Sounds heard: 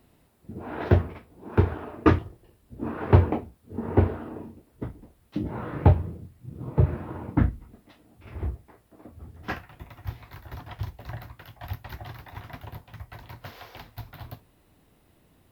keyboard typing, wardrobe drawer open close